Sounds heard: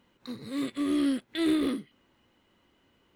human voice, cough, respiratory sounds